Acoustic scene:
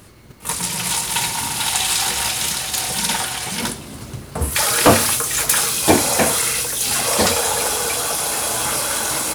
kitchen